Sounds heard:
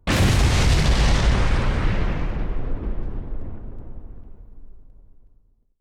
explosion